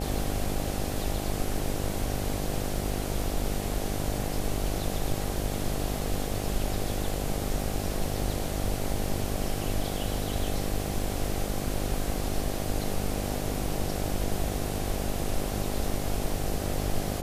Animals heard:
American Goldfinch, Purple Finch